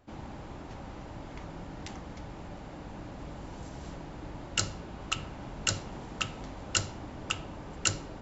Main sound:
valve